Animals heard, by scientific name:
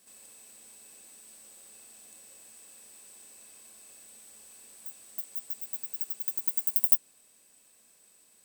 Isophya rectipennis